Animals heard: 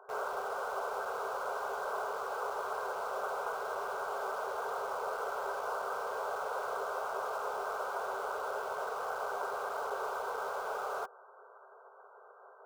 Blackburnian Warbler